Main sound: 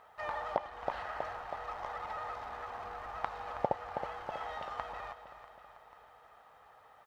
mosquito